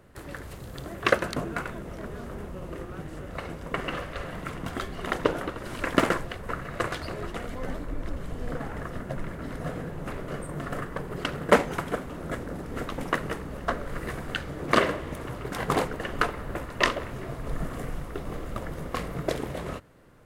12.02.2011: about 14.00. Kutrzeby street park with a Poznan Army Monument. Poznan in Poland. sound event: a group of skates is riding skateboards.
click, field-recording, poland, poznan, skates, street